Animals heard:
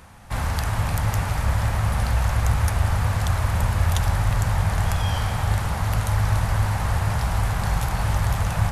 Blue Jay